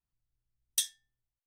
golpe metal
hit, iron, metal